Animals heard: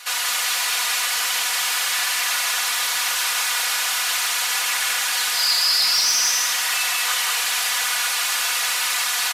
Black-throated Blue Warbler, Hermit Thrush